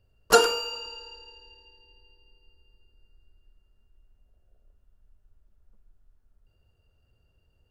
Toy records#15-A#3-03
Complete Toy Piano samples. File name gives info: Toy records#02(<-number for filing)-C3(<-place on notes)-01(<-velocity 1-3...sometimes 4).
instrument, samples, piano, toy, sample, toys, toypiano